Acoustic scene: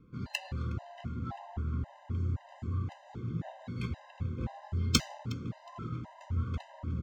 cafe